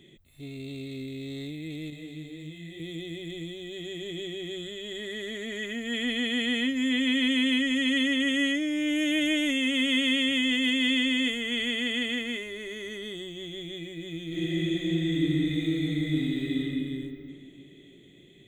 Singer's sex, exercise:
male, scales